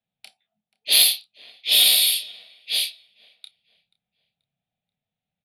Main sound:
sniff